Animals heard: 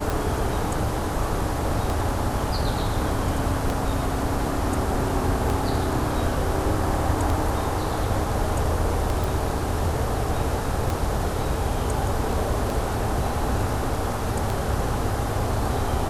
American Goldfinch